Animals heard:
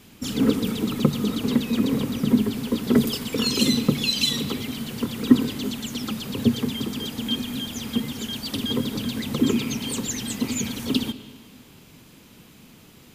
Nubian Woodpecker, Speckled Mousebird, White-headed Buffalo-Weaver